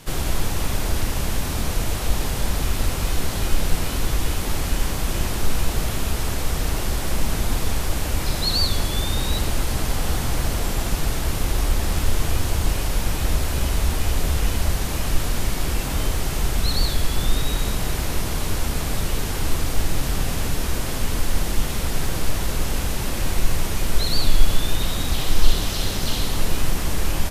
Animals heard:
Eastern Wood pewee, Ovenbird